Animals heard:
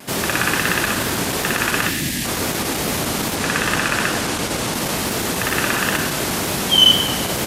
Downy Woodpecker, Hermit Thrush